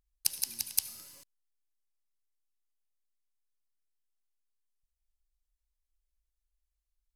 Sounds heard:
scissors, domestic sounds and home sounds